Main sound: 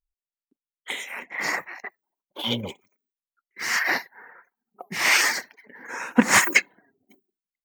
sneeze